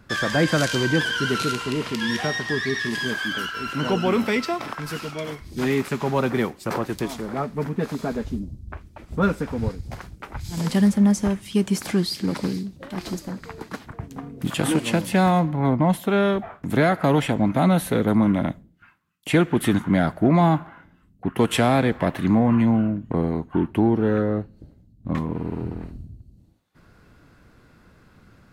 An audio incursion to the Rosia Montana gold mine where visitors are presented the galleries and at the same time an on the run interview is conducted. Sound work by Maria Balabas.